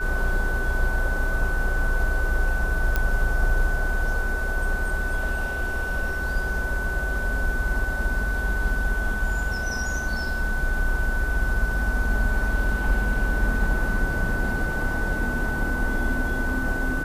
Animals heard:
Black-throated Green Warbler, Blackpoll Warbler, Blue Jay, Brown Creeper, Red-winged Blackbird